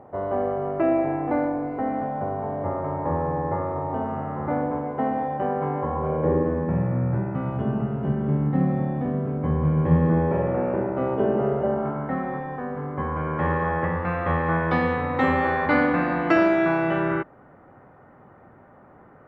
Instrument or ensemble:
solo piano